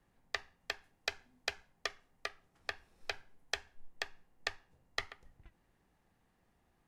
pensil beat on school bench